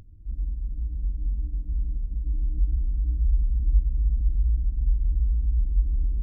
Deep Bass For A Depressing Video
This is a bass I have created out of my deep breath
bass, breath, deep, ambient, low, dark